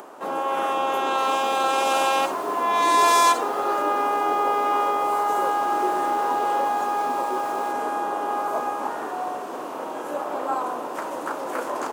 a symbolic recording taken on 11.11.2018 at 12.00 PM at Old Market Square in Poznan, Poland to immortalize the celebration of 100 years of Polish Independence
national, crowd, poland, music, voices, street